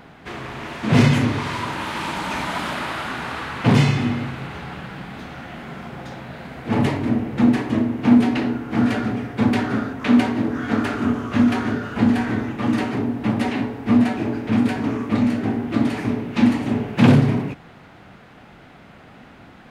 drumming workshop 201104
20.04.2011: about 19.30.Niepodleglosci Av. in the center of Poznan/Poland. drumming workshop in the University building. the sound was audible outside. I was recording in front of one of the windows.
poland, noise, beat, poznan, field-recording, workshops, drumming, street, drum